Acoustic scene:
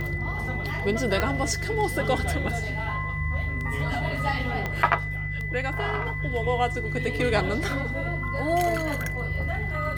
crowded indoor